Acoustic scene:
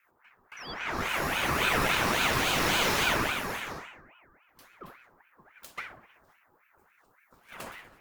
kitchen